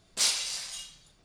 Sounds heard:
shatter, glass